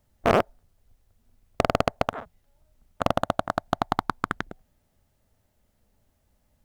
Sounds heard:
fart